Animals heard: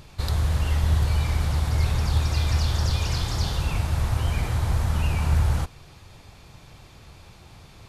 American Robin, Common Yellowthroat, Eastern Wood-Pewee, Ovenbird